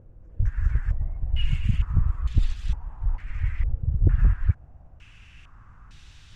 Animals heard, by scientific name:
Pseudochorthippus parallelus